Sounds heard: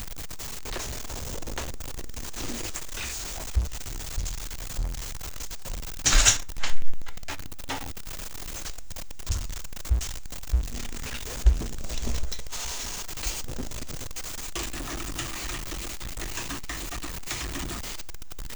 footsteps, keyboard typing, window open close